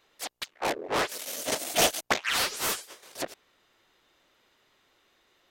an angry synthesized dog and cat going at it.
TwEak the Mods